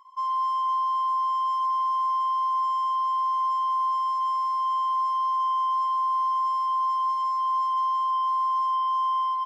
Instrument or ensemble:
baroque soprano recorder